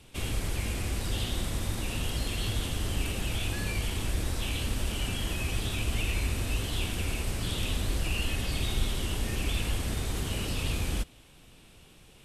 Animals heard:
Red-eyed Vireo, Scarlet Tanager